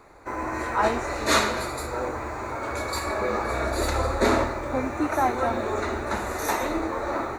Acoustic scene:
cafe